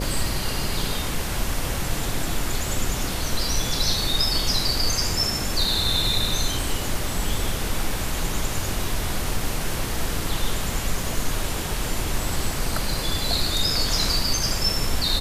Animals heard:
Black-capped Chickadee, Golden-crowned Kinglet, Pine Warbler, Winter Wren